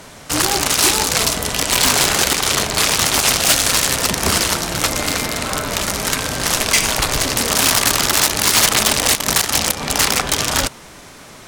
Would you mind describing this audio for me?
Some rustling of plastic packing in a shop.